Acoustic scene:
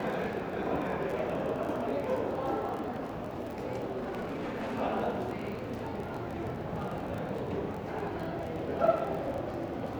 crowded indoor